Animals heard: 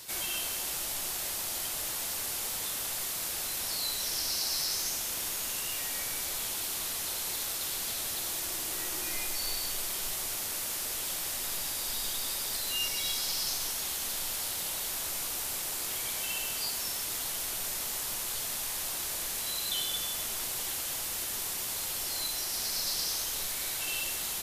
Black-throated Blue Warbler, Ovenbird, Pine Warbler, Wood Thrush